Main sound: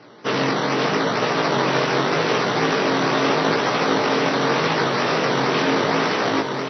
helicopter